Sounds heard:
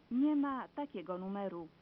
human voice